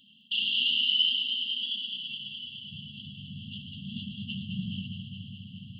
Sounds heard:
squeak